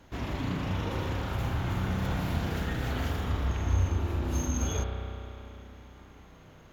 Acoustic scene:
street